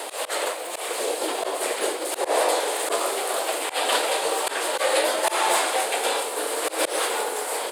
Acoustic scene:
kitchen